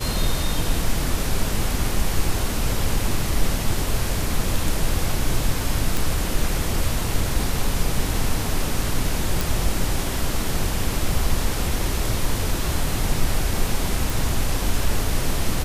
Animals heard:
Hermit Thrush